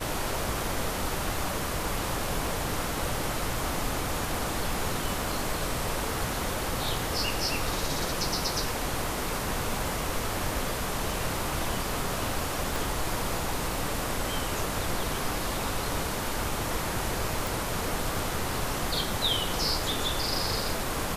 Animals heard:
Fox Sparrow, Red-breasted Nuthatch, Western Tanager